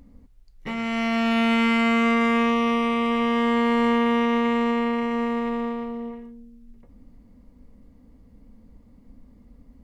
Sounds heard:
bowed string instrument, musical instrument, music